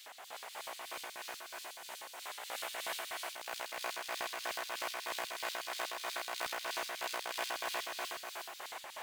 Recording direct to drive and slightly processed with Cool Edit 96 using an old telephone pickup used for recording phone calls. When placed near a source of electromagnetic radiation it produces sound. Moving around my PC monitor.
interference, monitor, pickup